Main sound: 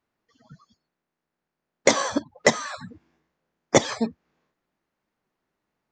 cough